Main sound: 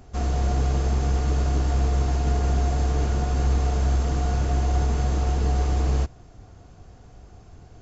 fan